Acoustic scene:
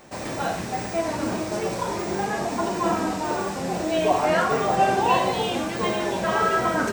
cafe